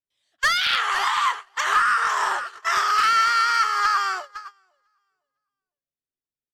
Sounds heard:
screaming, human voice